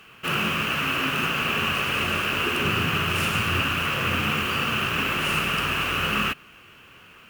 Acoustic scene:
elevator